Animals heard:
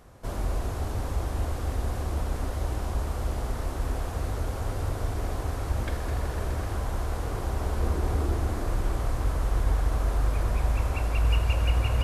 Northern Flicker